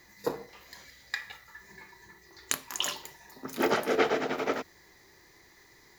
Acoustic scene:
restroom